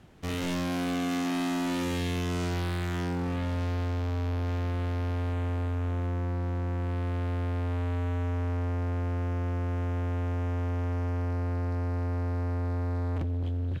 A random sound from the guitar.